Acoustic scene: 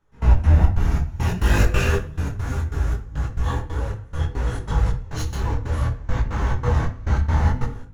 car